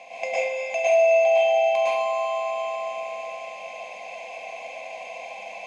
Tannoy chime 05
An imitation of a chime you might hear before an announcement is made.